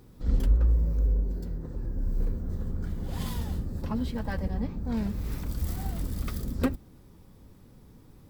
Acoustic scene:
car